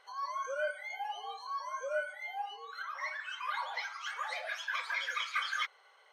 Song Thrush processed
A little snip of Reinsamba's great Song Thrush recording - repitched, noise-filtered, convolution verb added, some delay...enjoy.
birdsong, processed, remix, thrush